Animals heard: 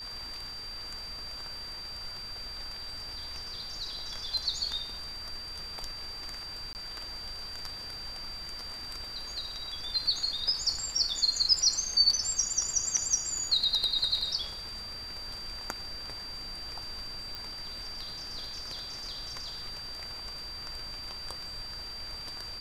Ovenbird, Winter Wren